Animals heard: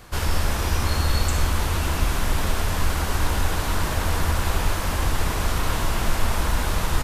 Black-throated Green Warbler, Eastern Chipmunk